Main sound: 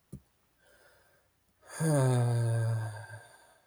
sigh